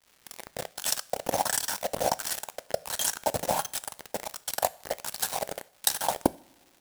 Metal Jingling Slightly Noisey 2
jingling, metal, metallic, textural